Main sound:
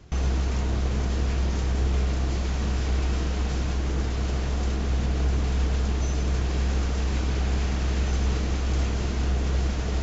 fan